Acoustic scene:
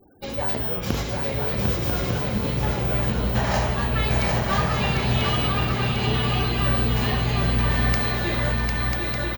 cafe